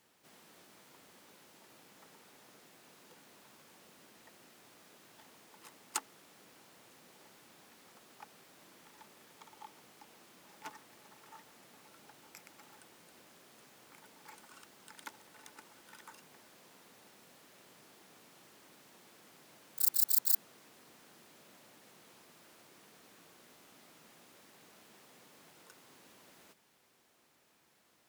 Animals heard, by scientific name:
Modestana ebneri